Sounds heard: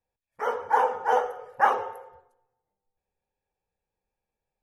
bark, dog, domestic animals and pets, animal